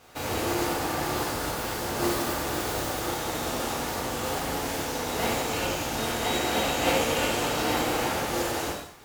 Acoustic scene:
subway station